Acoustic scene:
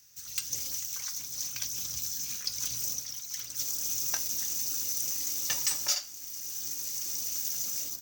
kitchen